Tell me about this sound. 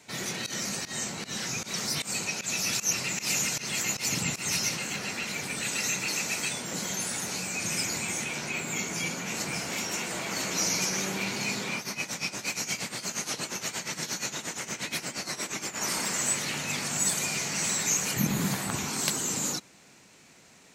Birds at the ferry terminalsaqmukjku 2
Recorded at ferry terminal in Tsawwassen, BC, Canada. It's like Alfred Hitchcock's The Birds in there! They have a pesky starling issue. Thousands of noisy birds hanging out under the shelter of a tall metal tower -- kind of echoey sound, some wind and mic noise. Recorded with iphone on the spur of the moment cause it was so impressively noisy!
birds, chattering, field-recording, nature, noisy, starlings, traffic, wind